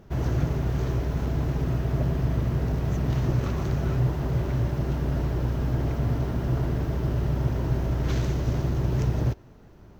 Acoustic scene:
car